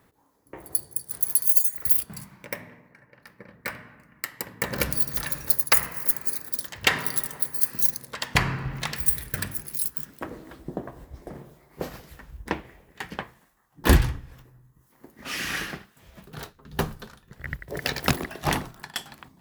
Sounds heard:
door open close, footsteps, keychain, window open close